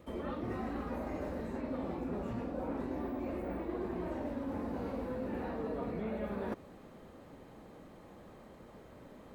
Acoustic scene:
crowded indoor